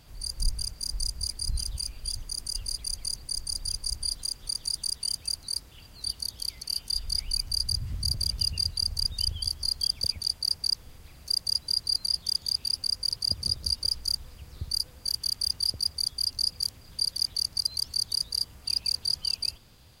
grillon-drome-mai-2008
some "grillons" as we call them in france, recorded in may 2008. the delicious sound of spring in provence.
field, fieldrecording, france, grillons, outdoor, provence, recordings